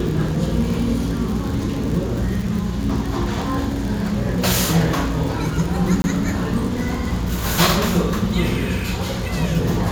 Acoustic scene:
restaurant